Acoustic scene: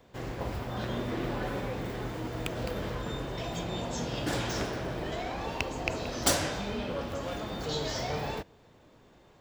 subway station